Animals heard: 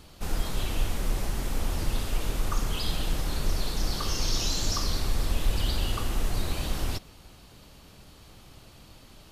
Northern Parula, Ovenbird, Red-eyed Vireo, Unknown Mammal